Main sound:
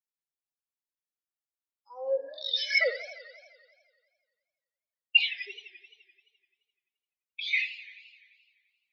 sneeze